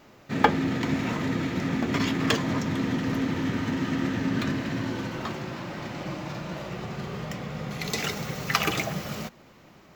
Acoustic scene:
kitchen